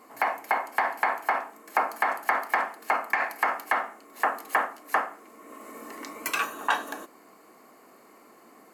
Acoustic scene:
kitchen